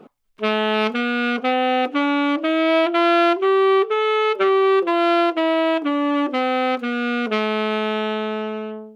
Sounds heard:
wind instrument and woodwind instrument, musical instrument, music